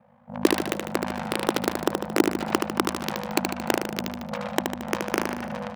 Drones and sequences made by using DSI Tetra and Marantz recorder.
Tetra, Synth, Analog